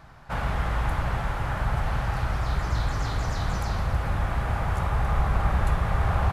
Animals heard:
Ovenbird